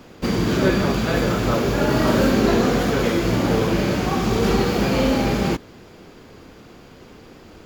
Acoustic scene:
cafe